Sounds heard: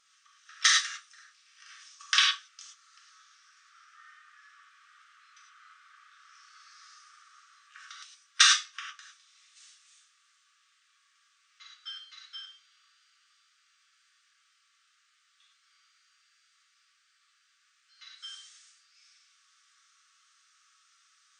bell ringing, window open close